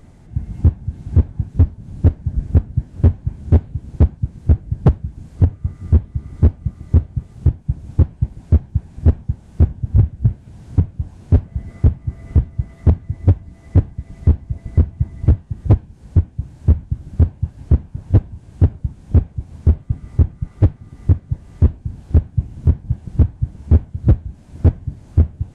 Irregular Heartbeat
Real heartbeat of a sixteen year old male (tall slender build). It is irregular, fast, and loud. This one minute cassette tape recording was done with a microphone on the chest over the tricuspid valve region near the left sternal border.
heart, heart-beat, irregular